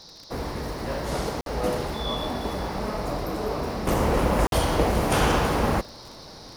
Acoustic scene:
subway station